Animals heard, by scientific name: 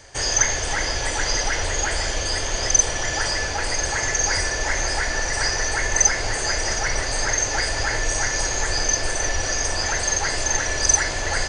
Leptodactylus notoaktites